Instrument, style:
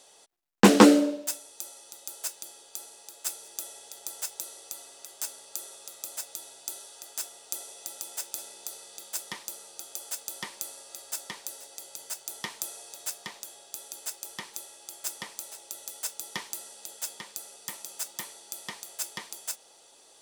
drum kit, afrocuban